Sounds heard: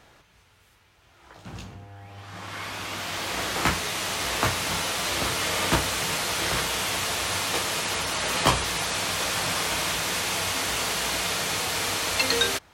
phone ringing, vacuum cleaner